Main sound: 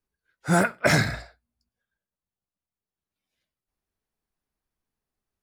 throat clearing